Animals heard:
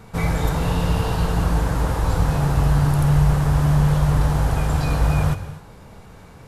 Red-winged Blackbird, Tufted Titmouse